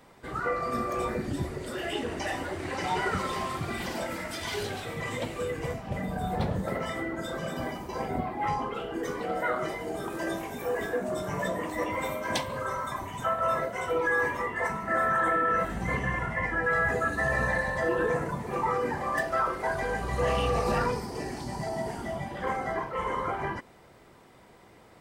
Fairground Organ
Music played in an amusement arcade. Player thru loud speakers.